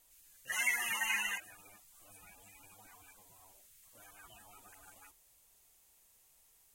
vampire male
angry, vampire